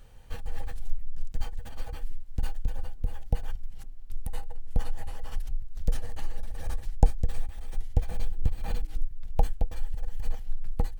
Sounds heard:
writing, domestic sounds and home sounds